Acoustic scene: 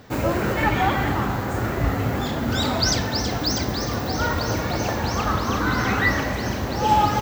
park